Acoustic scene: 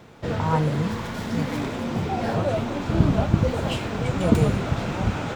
subway